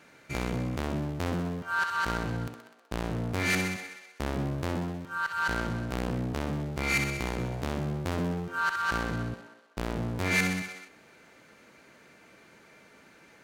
Two measures of squelchy acid bass with piercing synth chords. Created in LMMS, further effects applied in Audacity with Valhalla Supermassive. 140 bpm, A flat Hungarian minor.
303, acid, bass, synth